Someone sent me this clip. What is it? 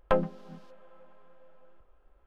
TECHNO ecco key
techno, noise